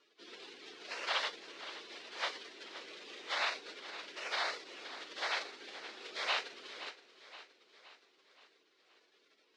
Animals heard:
Red-eyed Vireo